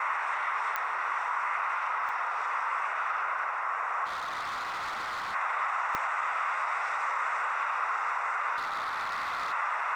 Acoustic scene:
street